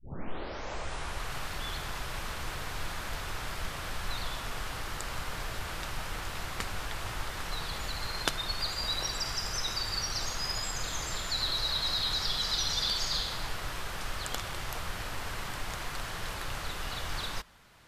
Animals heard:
Blue-headed Vireo, Ovenbird, Winter Wren